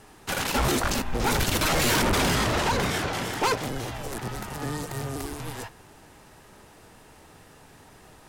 Offensive requiem for a slimy reverend
Remix of a few samples that can be found here:
anger, brutal, crush, drum, funny, glitch, mangled, noise, noise-dub, non-art, rage, silly, useless, voice